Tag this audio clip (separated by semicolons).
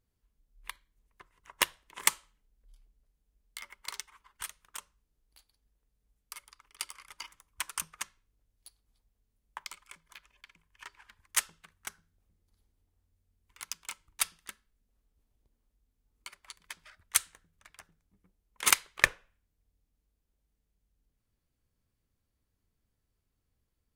30-06; marksman; dryfire; rack; click; rifle; ammunition; indoors; gunfight; shot; load; ammo; war; spring; bolt; sniper; reload; WW2; gun; cartridges; firearm; Weapon